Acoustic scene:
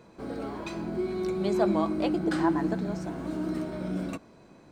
restaurant